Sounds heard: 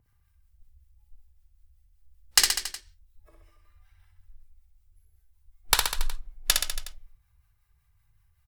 hands